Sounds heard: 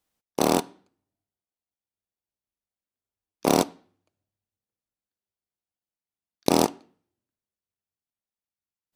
tools